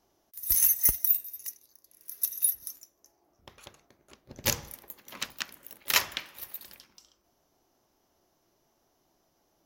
door unlock
Unlocking a door: jingling of keys, large keyhole.
Recorded with a Samsung S8 in a apartment.
door, jingling, keys, clink, unlock